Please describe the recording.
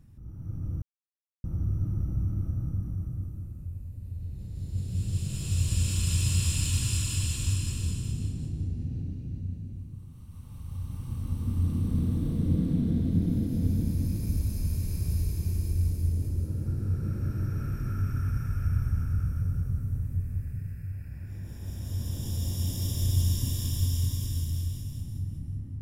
Creepy Background Noise 1 (Loopable)
This is an eerie sound made from recording my breathing with a whistle in my nose and then slowing it down and altering it quite a bit.
ambiance, ambience, ambient, atmos, atmosphere, atmospheric, background, background-sound, creepy, eerie, haunted, horror, loop, loopable, low-pitch, noise, ominous, scary, soundscape, spooky, white-noise